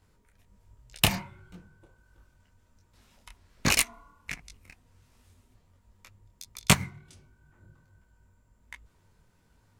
Nerf Tristrike Shot & Reload
Nerf Tristike Shot & Reloaded. Small little beast. It's probably our main workhorse at the office.
Toy, Rifle, Nerf-Gun, Rival, Nerf, Pistol, Plastic, Gun, Reload, Nerfgun, Fire, XShot, Shoot, Shot, Foam, X-Shot, Ball, Chaos, Blaster, Dart